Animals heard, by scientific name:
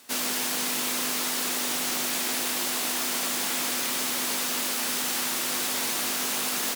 Chorthippus vagans